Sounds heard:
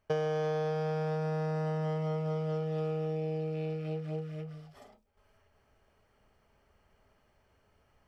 wind instrument and woodwind instrument, musical instrument, music